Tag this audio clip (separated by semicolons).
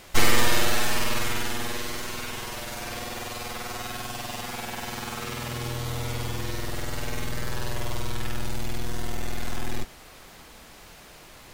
Dare-26; databending; experimental; image-to-sound; sound-experiment; unpleasant